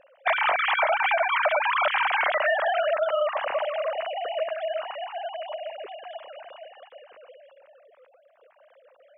A hand dryer in a restroom, somewhere in GB. Microphone is stationary. More low frequencies.